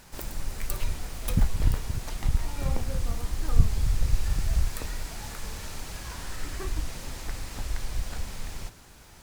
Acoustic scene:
park